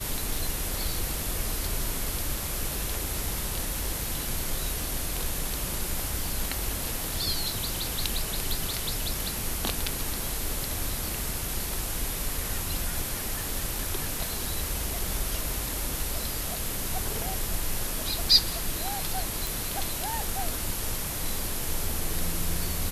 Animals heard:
Erckel's Francolin, Hawaii Amakihi